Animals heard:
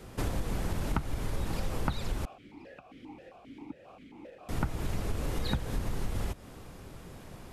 Parrot-billed Sparrow